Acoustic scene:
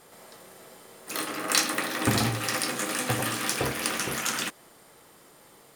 kitchen